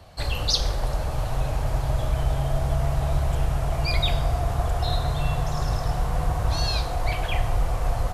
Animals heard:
Eastern Towhee, Gray Catbird